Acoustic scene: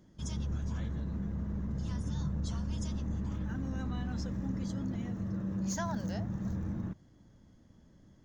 car